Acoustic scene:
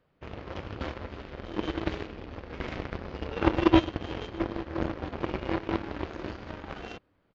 subway station